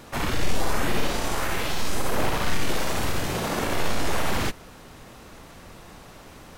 Noise Garden 14
1.This sample is part of the "Noise Garden" sample pack. 2 minutes of pure ambient droning noisescape. Spacey noise mess.